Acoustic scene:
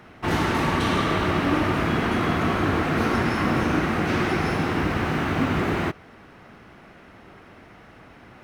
subway station